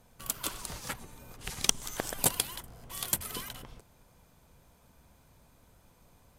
A friend recorded the sound of inserting and removing a CD via a mac. Turtle beach headset.
dvd-drive, insert, loading, unload, deject, motor, load, dvd, computer, eject, mac, remove, cd